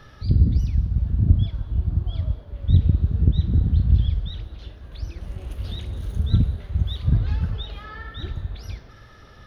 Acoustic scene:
residential area